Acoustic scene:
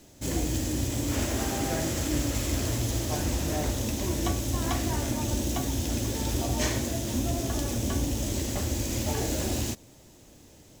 restaurant